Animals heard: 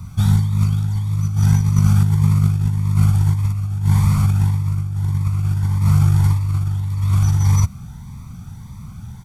American Goldfinch